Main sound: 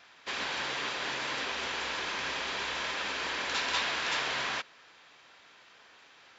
fan